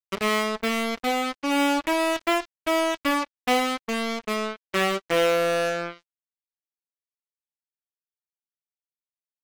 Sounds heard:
wind instrument and woodwind instrument, musical instrument, music